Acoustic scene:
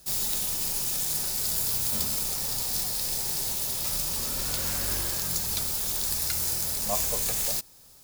restaurant